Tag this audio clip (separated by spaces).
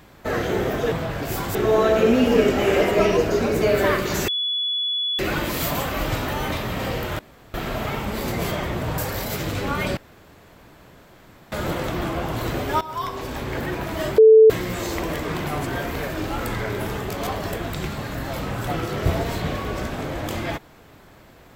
aeroplane air-conditioning airport ambience announcement boarding crowd cutlery departures field-recording flight footsteps interior luggage manchester noise passengers people plane restaurant terminal transport voice